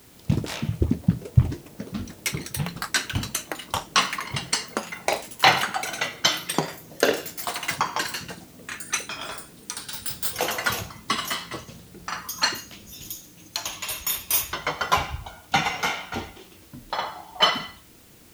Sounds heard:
cutlery dishes, footsteps